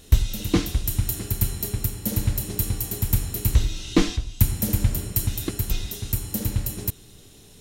sytherapie jazz hats 5
jazzy loop with hihats and cymbal
cymbal, hihat, jazz, loop